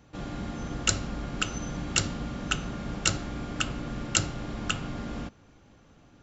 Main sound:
valve